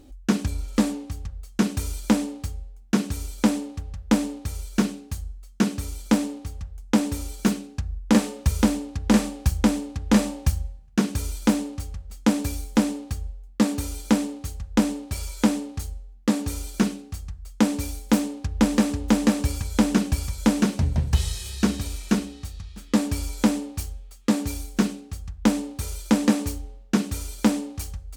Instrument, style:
drum kit, afrobeat